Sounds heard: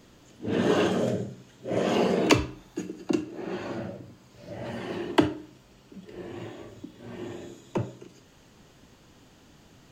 wardrobe drawer open close